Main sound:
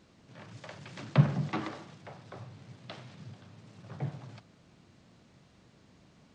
footsteps